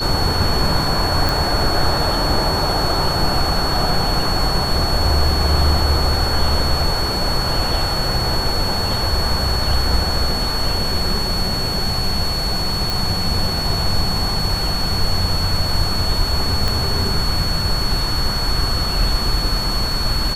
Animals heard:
Red-eyed Vireo